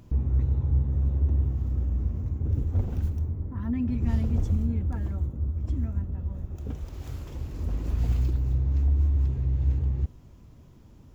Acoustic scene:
car